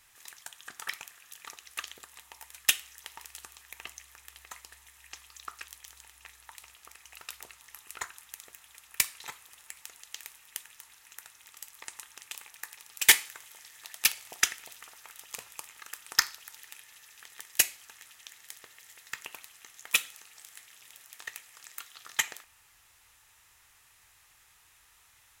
Cracking And Frying An Egg, Over Easy
A stereo recording of an egg being cracked and fried in a pan, about 1m 6s into the recording the pan is tilted and the egg flipped over. Rode NT4 > FEL battery pre-amp > Zoom H2 Line In
sizzle, egg, spit, pop, stereo